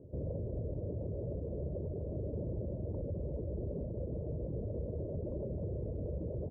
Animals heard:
Eastern Wood pewee, Hermit Thrush, Ovenbird, Scarlet Tanager